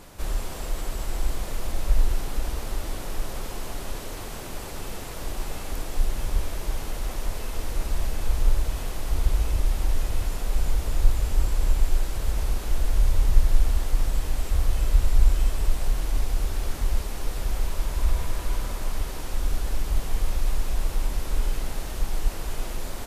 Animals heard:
Golden-crowned Kinglet, Red-breasted Nuthatch